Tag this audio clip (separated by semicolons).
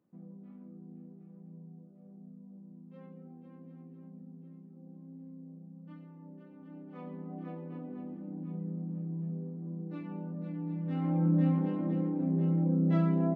drone; electronica; lead; melodic; synth